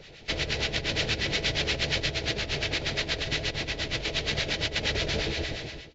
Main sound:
fan